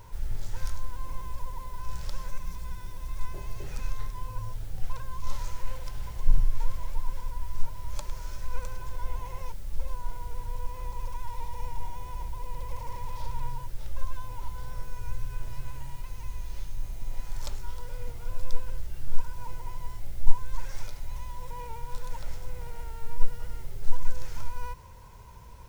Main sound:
mosquito